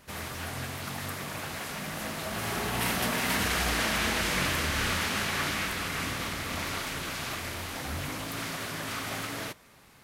2 minutes record of rain. Used a TASCAM DR-05 digital audio recorder.